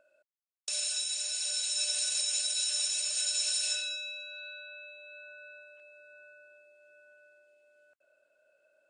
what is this
Made from recording an actual school bell.
school, bell, ring